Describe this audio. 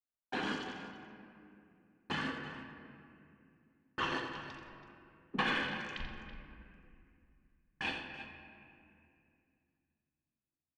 Spitting Blood 01
Recording of spitting liquid. Recorded using a Sennheiser 416 and Sound Devices 552.